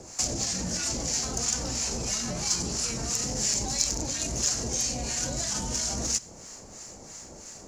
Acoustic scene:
crowded indoor